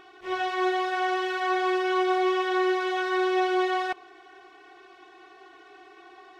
09-synSTRINGS90s-¬SW
synth string ensemble multisample in 4ths made on reason (2.5)
2, f, multisample, synth, vstrings